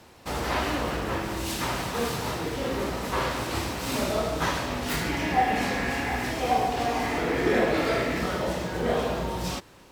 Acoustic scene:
cafe